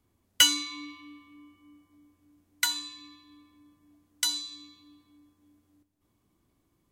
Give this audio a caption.
Striking a Water Bottle
Hitting a half-full insulated Klean Kanteen water bottle with various objects. First short set with my fingertip, second set with the side of my varnished tin Starbucks coffee mug and the third set with the side of a standard 3/8" plastic Sharpie marker.
According to my synth, this is extremely close to, if not spot-on with a D-natural (294 Hz).
aluminum, beat, bottle, container, d-natural, perc, plastic, resonance, resonating, strike, water